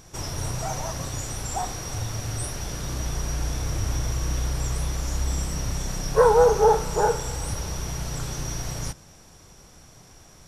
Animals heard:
Andean Emerald